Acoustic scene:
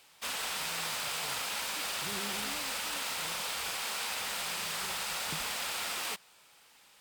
park